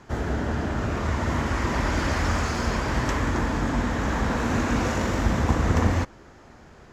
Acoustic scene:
street